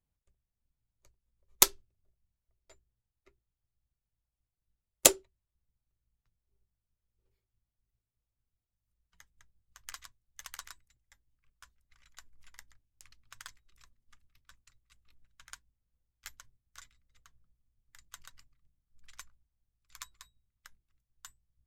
Two-pole circuit breaker recorded held in my hand, also pressed against a wooden board for more resonance. And some rattling mechanical handling noises at the end.
Useful as electrical switch click.
TLM-103 mic straight into Pro Tools. The only processing is a mild gate. At least it has a good noise floor.